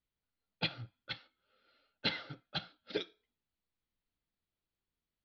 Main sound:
cough